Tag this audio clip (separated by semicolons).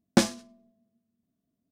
drum; snare; funk